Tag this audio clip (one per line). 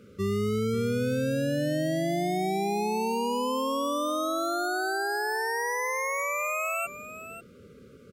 boom
buildup
mono
recording
stereo